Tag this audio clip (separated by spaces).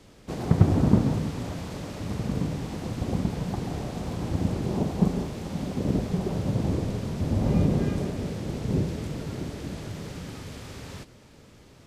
thunder field-recording rain storm nature thunderstorm berlin close-up